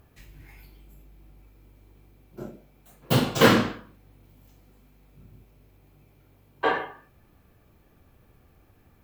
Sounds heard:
microwave